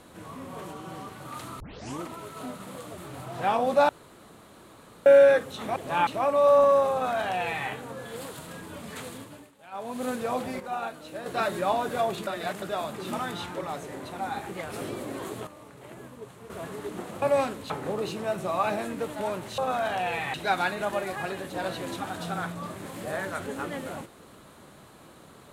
korea flohmarkt
Stralling through the Fleamarket in Seoul.
Field-recording, people, shout, market, binaural-recording, town, city